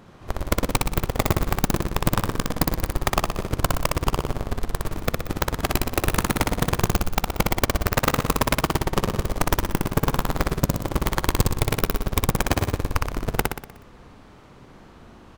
A record crackle I built in Audacity. The year and rpm are in the file name.